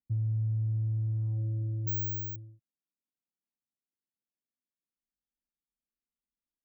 Bass Sin Swing Umbrella end - one shot
Made with FruityLoops. Low frequency, not suitable for cheap speakers.